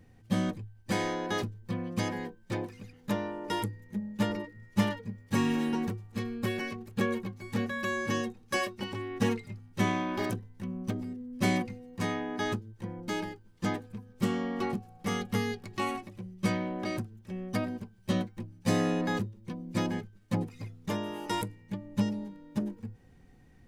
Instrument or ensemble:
acoustic guitar